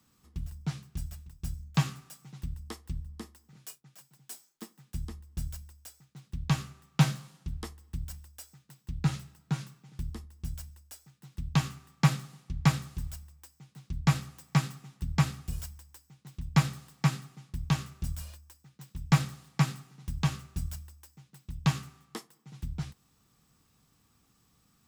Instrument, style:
drum kit, funk